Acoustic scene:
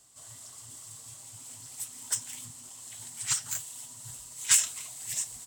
kitchen